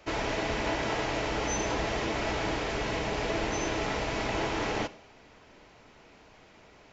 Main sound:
fan